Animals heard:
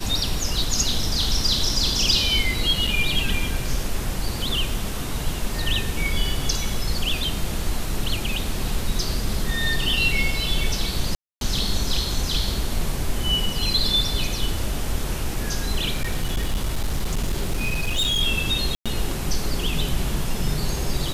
Chestnut-sided Warbler, Hermit Thrush, Indigo Bunting, Ovenbird, Red-eyed Vireo